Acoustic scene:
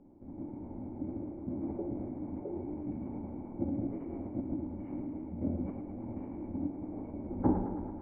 restroom